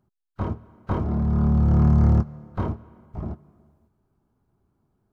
cello-1-Tanya v
short loop .made in cubase
cello, domain, strings, public, dark, sample